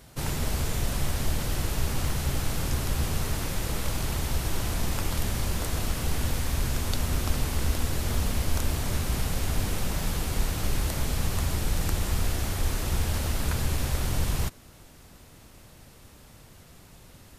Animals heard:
Blackburnian Warbler